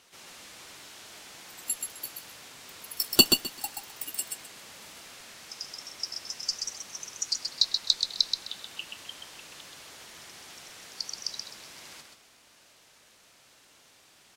Bats in East Finchley